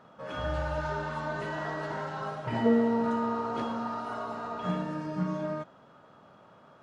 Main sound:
singing